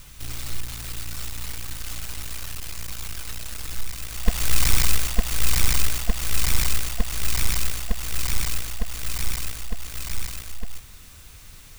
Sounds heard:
piano, keyboard (musical), musical instrument, music